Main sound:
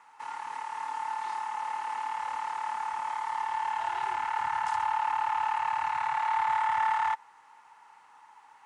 insect buzz